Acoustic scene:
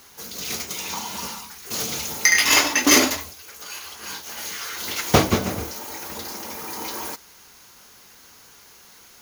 kitchen